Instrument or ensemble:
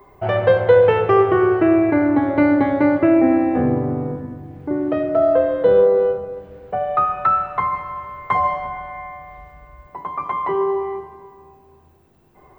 solo piano